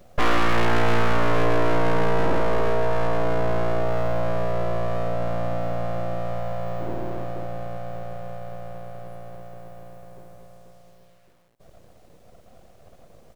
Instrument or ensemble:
harpsichord